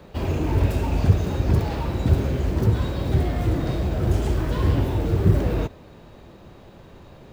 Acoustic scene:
subway station